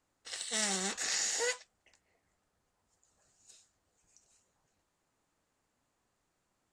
Crying with mucus
Crying and blowing one's nose.
blow-nose, crying, mucus, nose